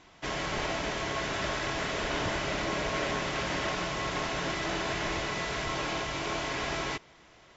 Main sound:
fan